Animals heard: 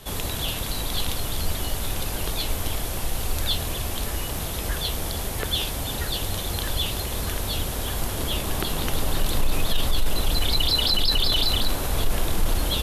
Erckel's Francolin, Hawaii Amakihi